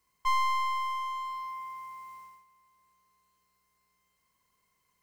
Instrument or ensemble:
piano